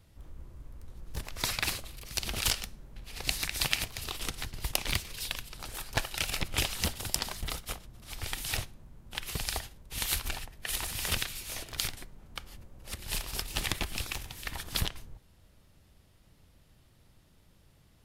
This is a Shulffing paper and book. Foley Sound. Have fun filming!
Tech Info:
Zoom H1
Lowcut Off